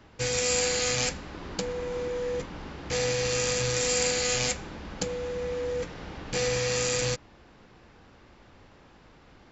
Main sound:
slide rail